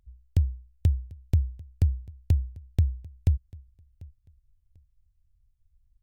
track12 kick
part of kicks set
electronica, kick, drum